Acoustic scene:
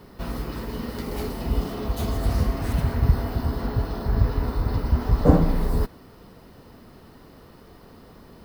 elevator